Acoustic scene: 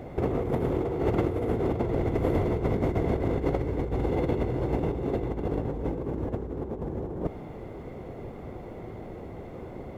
subway